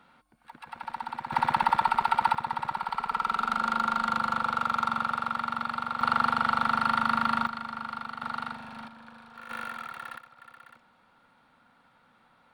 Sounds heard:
mechanisms